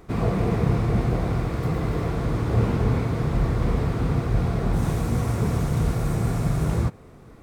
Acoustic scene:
subway